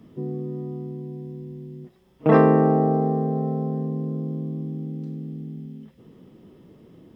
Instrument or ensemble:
electric guitar